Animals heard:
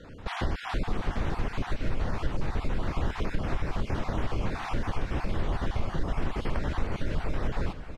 Ovenbird